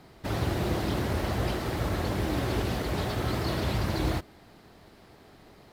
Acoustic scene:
residential area